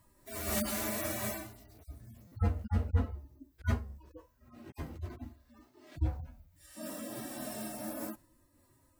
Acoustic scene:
kitchen